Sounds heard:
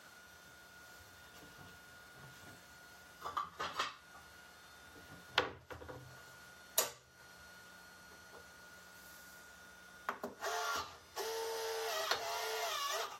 coffee machine, cutlery dishes, wardrobe drawer open close